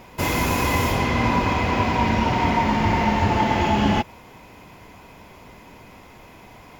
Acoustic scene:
subway station